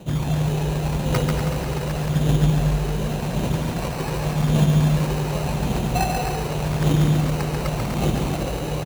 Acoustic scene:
park